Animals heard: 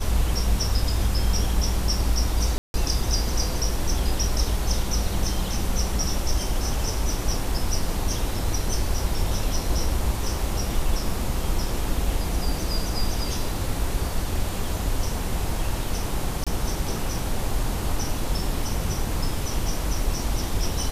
Eastern Chipmunk, Eastern Wood pewee, Red-eyed Vireo, Yellow-rumped Warbler